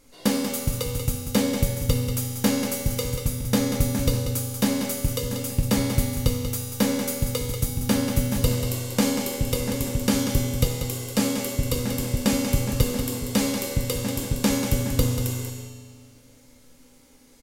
Acustic Drums simulator from Electronic drums recorded with software hydrogen.
Bateria eletronica gravada com software hydrogen
bateria, eletronic, eletronica, loop, Acustic, drums, drum-loop